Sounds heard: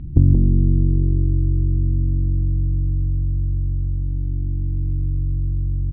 bass guitar, guitar, plucked string instrument, musical instrument, music